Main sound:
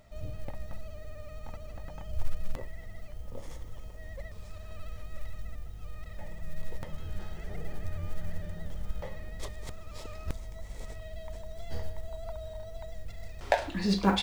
mosquito